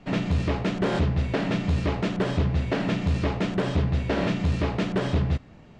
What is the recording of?
variation of "apox-A" with vst slicex (recontruct sample) and soundforge 7 for edition
beat, beats, break, breakbeat, breakbeats, breaks, drum, drumbeat, drum-loop, drumloop, drumloops, drums, loop, quantized, snare